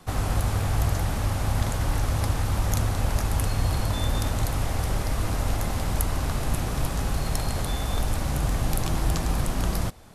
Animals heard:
Black-capped Chickadee